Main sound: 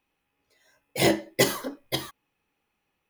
cough